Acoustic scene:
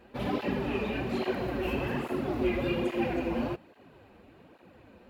subway station